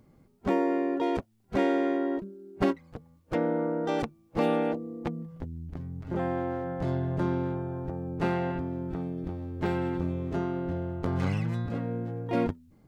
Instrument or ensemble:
acoustic guitar